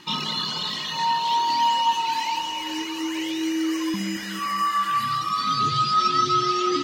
Ambience AlienPlanet 00
An otherworldly ambient looping sound to be used in sci-fi games. Useful for creating an eerie alien environment where everything seems weird and unexplored.
alien, ambience, atmospheric, futuristic, game, gamedev, gamedeveloping, games, gaming, high-tech, indiedev, indiegamedev, science-fiction, sci-fi, sfx, soundscape, video-game, videogames